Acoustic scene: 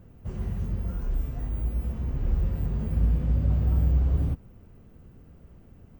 bus